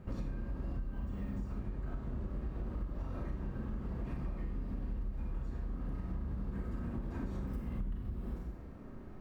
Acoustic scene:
car